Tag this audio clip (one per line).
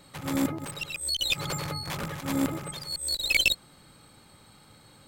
beats
tabla
glitch
noise
circuit
bent
tribal